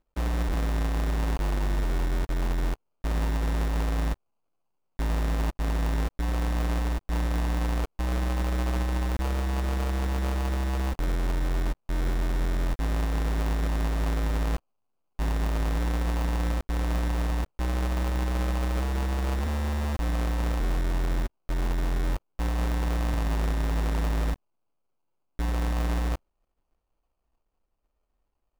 Target Lock 100 bpm beep
A target lock beep (in my mind similar to the beeps heard in the Death Star strategy session in Star Wars) playing at 100 BPM.
beep, HUD, laser, Lock, Sci-fi, ship, space, star, Target, Urgent, wars